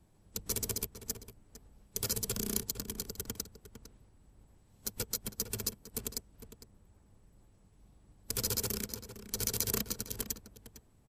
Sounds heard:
camera, mechanisms